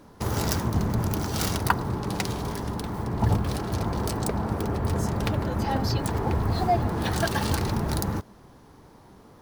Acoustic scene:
car